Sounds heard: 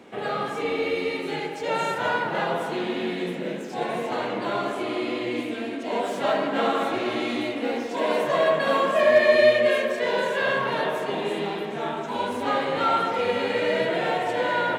singing, musical instrument, human voice, music